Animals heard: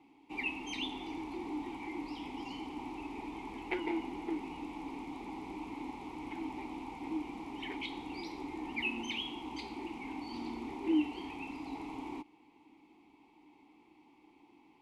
Gray Catbird